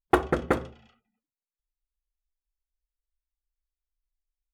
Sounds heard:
knock, door, domestic sounds and home sounds